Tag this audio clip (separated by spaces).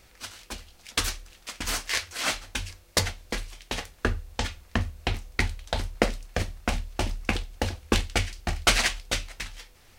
feet foley foot footstep footsteps outside run running shoe shoes shuffle step steps street walk walking